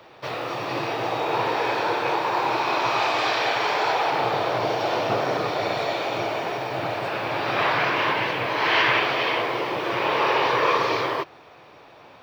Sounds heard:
aircraft, vehicle